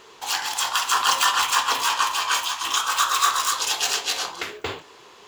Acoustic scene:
restroom